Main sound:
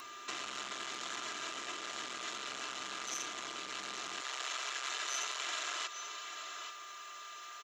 fan